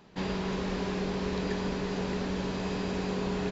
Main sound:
pump